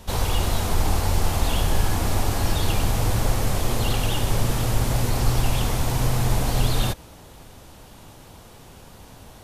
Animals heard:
Eastern Wood pewee, Red-eyed Vireo